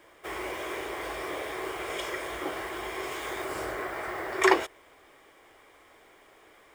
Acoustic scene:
car